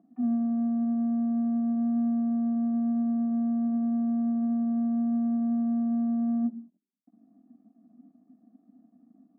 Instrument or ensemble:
renaissance organ